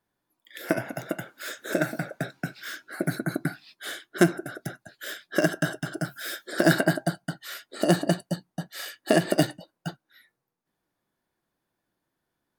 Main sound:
laughter